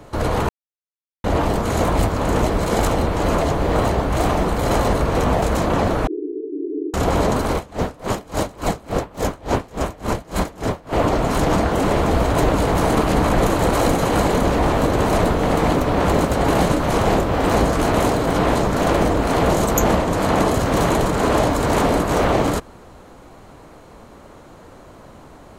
A small rusty electric windmill turning rapidly in the breeze with lots of squeaking and rattling.
Breeze, Electric, Machinery, Mechanical, Metal, Motor, Outdoors, Rattle, Squeaking